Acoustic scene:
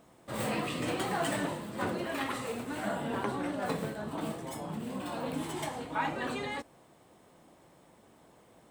restaurant